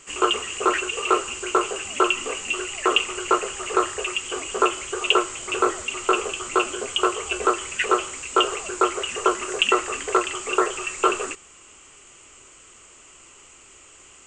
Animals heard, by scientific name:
Boana bischoffi, Boana faber, Leptodactylus latrans, Sphaenorhynchus surdus